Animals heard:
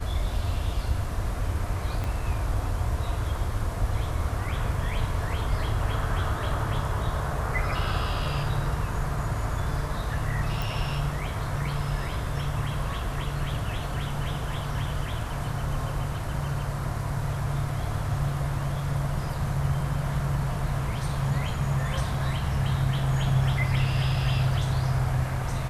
Northern Cardinal, Northern Flicker, Red-winged Blackbird